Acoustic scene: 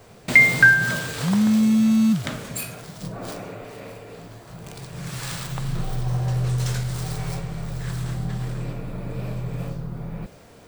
elevator